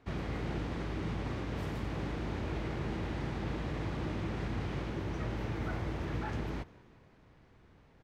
green jay02
Various calls from two Green Jays. Recorded with a Zoom H2.
aviary, bird, birds, exotic, field-recording, jay, tropical, zoo